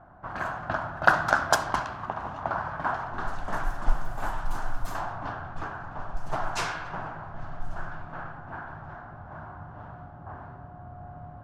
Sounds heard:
run